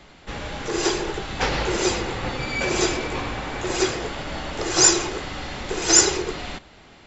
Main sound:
slide rail